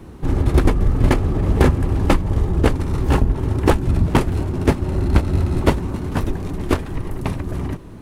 Pushing the cart
i recorded pushing a cart on pavement to edit into a stampede
daw, field-recording, made-of-rice